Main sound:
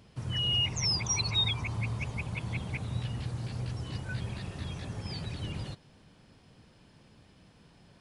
cow moo